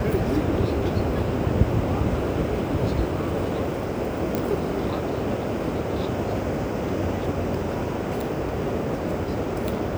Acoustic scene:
park